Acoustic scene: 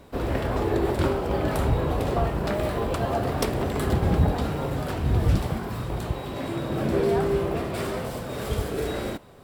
subway station